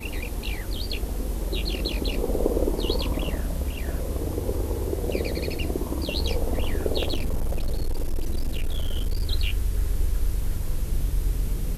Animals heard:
Eurasian Skylark